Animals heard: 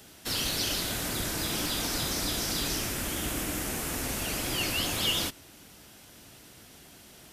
Chestnut-sided Warbler, Eastern Wood pewee, Mourning Warbler, Ovenbird, Red-eyed Vireo, Scarlet Tanager